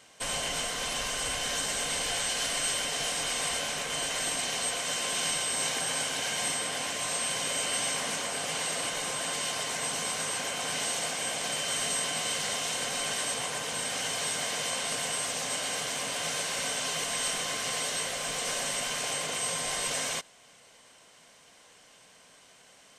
Bell Jet Ranger Landing at Bankstown Airport